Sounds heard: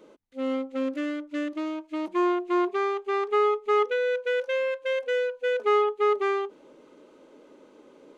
wind instrument and woodwind instrument, musical instrument, music